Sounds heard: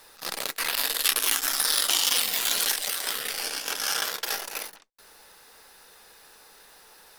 tearing